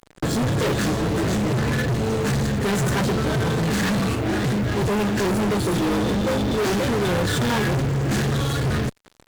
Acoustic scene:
cafe